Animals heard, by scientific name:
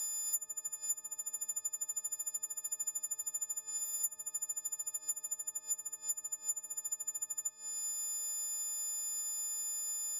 Decticus albifrons